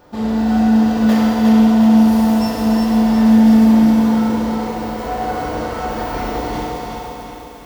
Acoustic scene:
cafe